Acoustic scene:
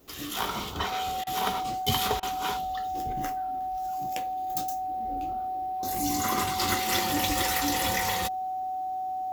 kitchen